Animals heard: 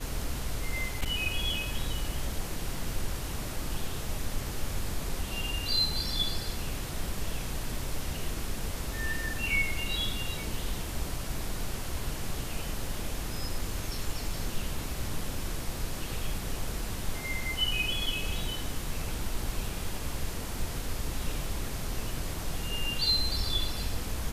Hermit Thrush, Red-eyed Vireo